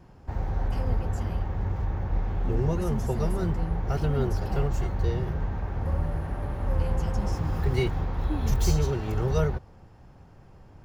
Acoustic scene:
car